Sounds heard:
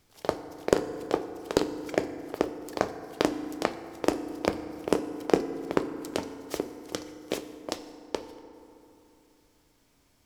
run